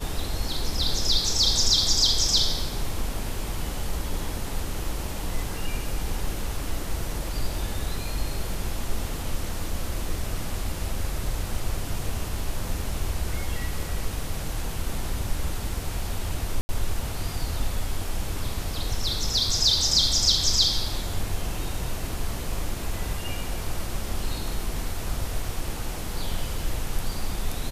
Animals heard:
Blue-headed Vireo, Eastern Wood pewee, Hermit Thrush, Ovenbird